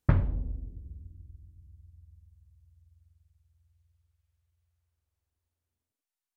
Symphonic Concert Bass Drum Vel26
Ludwig 40'' x 18'' suspended concert bass drum, recorded via overhead mics in multiple velocities.
drum, bass, orchestral, concert, symphonic